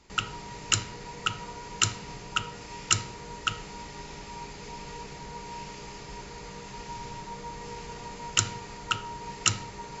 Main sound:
valve